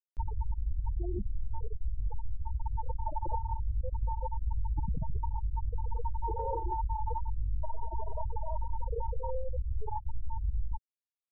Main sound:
mosquito